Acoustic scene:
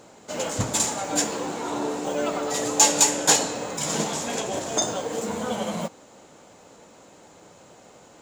cafe